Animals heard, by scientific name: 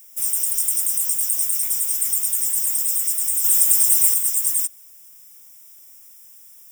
Decticus albifrons